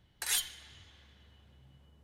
Sword Slice 12
Twelfth recording of sword in large enclosed space slicing through body or against another metal weapon.
sword-slash, movie, sword, foley, slice, slash